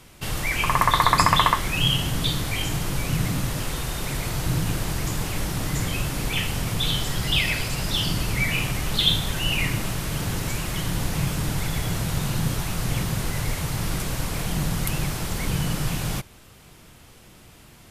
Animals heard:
Black-headed Grosbeak, Hermit Warbler, Northern Flicker, Orange-crowned Warbler